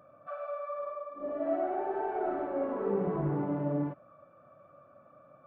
A haunted organ played in a haunted place by a ghost in a haunted key of D major. The key is haunted because each note has a little bit of detuning so it might not be well suited for every D major western-music composition.
Organ created and processed in the Venom Audio Synthesizer. Recorded in Sony Sound Forge 10.